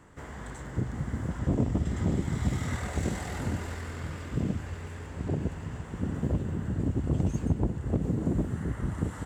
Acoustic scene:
street